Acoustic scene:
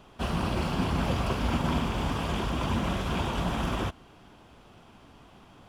park